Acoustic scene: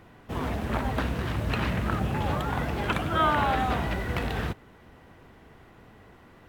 park